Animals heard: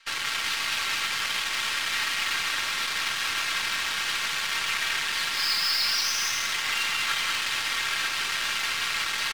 Black-throated Blue Warbler, Hermit Thrush